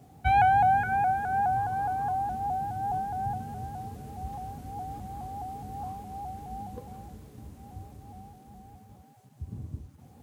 a multisample pack of piano strings played with a finger